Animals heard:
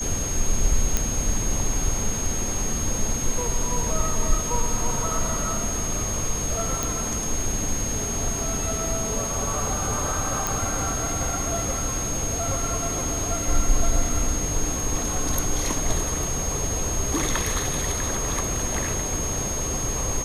Canada Goose